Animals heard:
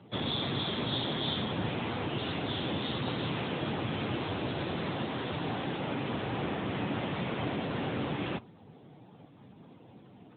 Chipping Sparrow, Eastern Wood pewee, Ovenbird, Pine Warbler